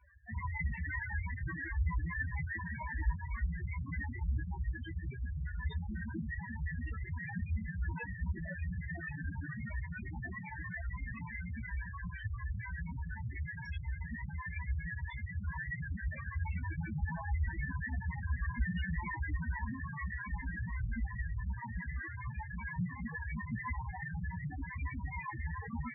Tuuli saaren puissa metsässä / Wind humming in the trees on an island, forest
Puuskainen tuuli suhisee lehtipuissa.
Paikka/Place: Suomi / Finland / Espoo
Aika/Date: 20.08.1984